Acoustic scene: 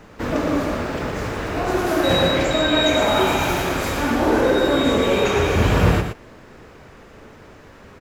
subway station